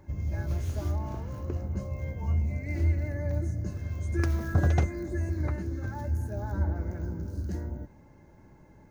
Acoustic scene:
car